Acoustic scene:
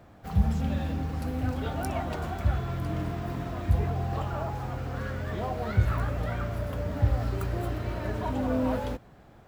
park